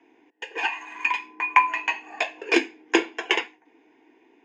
Sonido realizado para el final de la materia Audio 1, creado con foley, editado con reaper y grabado con Lg Magna c90
HouseSounds, Audio1, Reaper